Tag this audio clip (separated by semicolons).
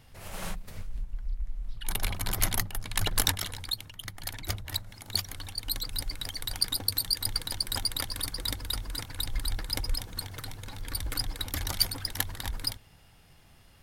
atmosphere; field-recording; mechanic; metallic; soundscape